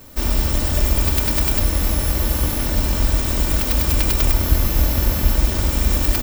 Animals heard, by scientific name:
Parnassiana tymphrestos